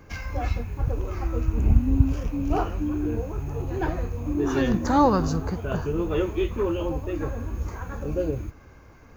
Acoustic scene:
park